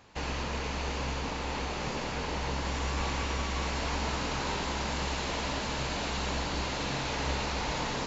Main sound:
fan